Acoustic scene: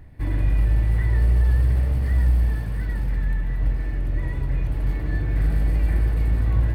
bus